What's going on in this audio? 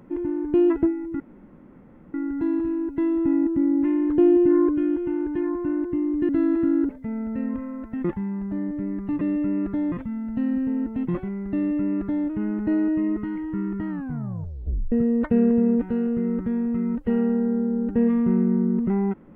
Some melodies being played on acoustic guitar, and recorded by non professional microphone in room
Please check up my commercial portfolio.
Your visits and listens will cheer me up!
Thank you.